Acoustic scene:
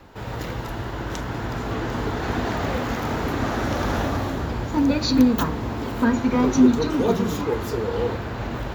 street